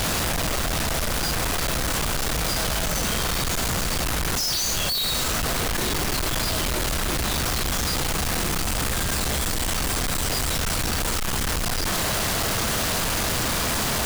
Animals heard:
Orange-billed Nightingale-Thrush